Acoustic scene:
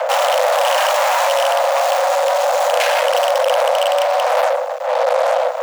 elevator